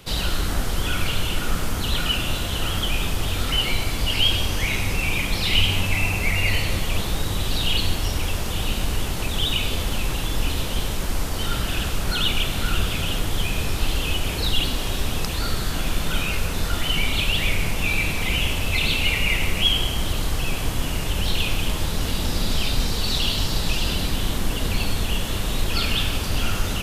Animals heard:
American Crow, Black-throated Blue Warbler, Eastern Wood pewee, Ovenbird, Red-eyed Vireo, Rose-breasted Grosbeak